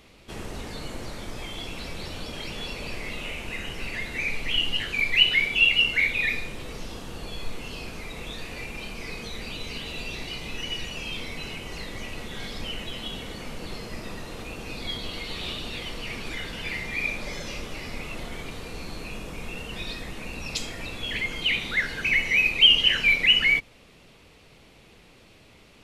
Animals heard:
Hawaii Amakihi, Hawaii Creeper, Iiwi, Red-billed Leiothrix